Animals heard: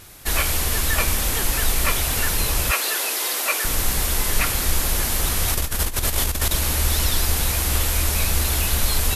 Erckel's Francolin